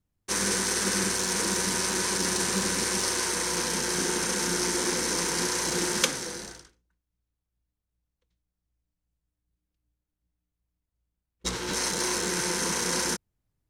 80's Oster blender filled with water.